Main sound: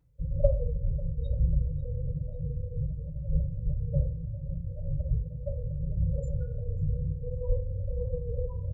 mosquito